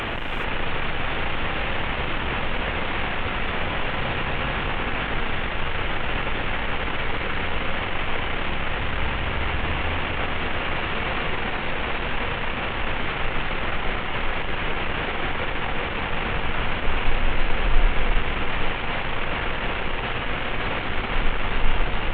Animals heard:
Eurasian Skylark, Hawaii Amakihi